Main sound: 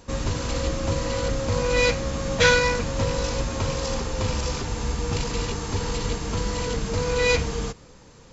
slide rail